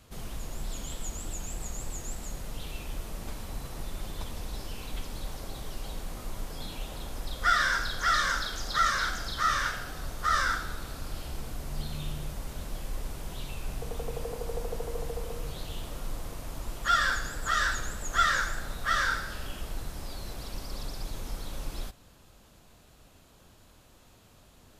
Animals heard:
American Crow, Black-and-white Warbler, Black-capped Chickadee, Black-throated Blue Warbler, Ovenbird, Pileated Woodpecker, Red-eyed Vireo